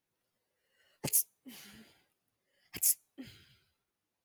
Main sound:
sneeze